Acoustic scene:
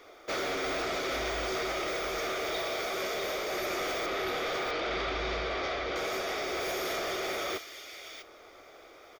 bus